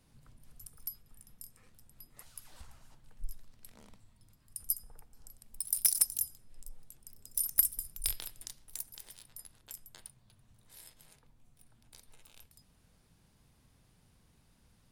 Dog collar: sounds of dog collar while pet a dog
pet, collar, animal, dog